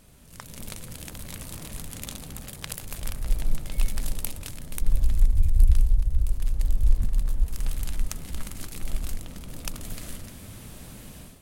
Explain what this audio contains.
fire outside woods sticks
recorded with Zoom H4, outside of my village...dry sticks and woods...
woods, fire, sticks, burning